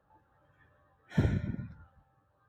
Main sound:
sigh